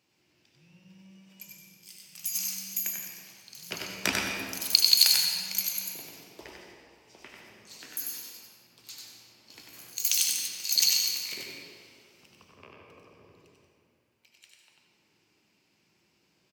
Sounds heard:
footsteps, keychain, phone ringing